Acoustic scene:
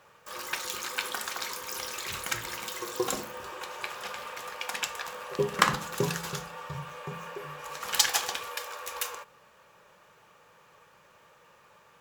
restroom